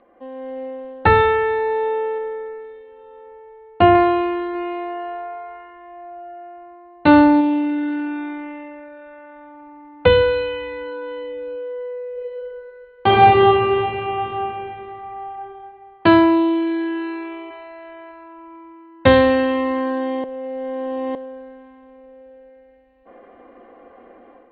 C MAJOR IONIAN IN STACKED 3RDS